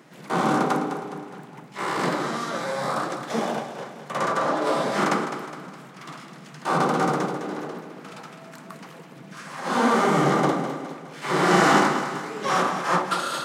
Ferry pontoon pier squeaking in light waves, rubber on metal
Hamburg City Harbour #1
A metal bridge over two pontoon piers is squeaking in the light waves of the Elbe river at the Hamburg city ferry terminal "Fischmarkt", sound of the waves hitting the pier are audible as well.
blends well with the other 2 recordings of the "Hamburg City Harbour" pack.
docks, field-recording, hamburg, harbor, harbour, pontoon, rubber, rubber-on-metal, squeaking, water